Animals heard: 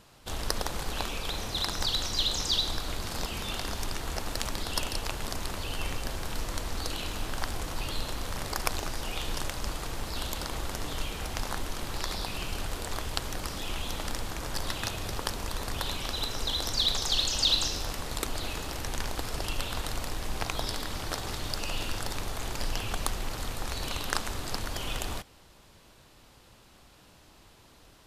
Ovenbird, Red-eyed Vireo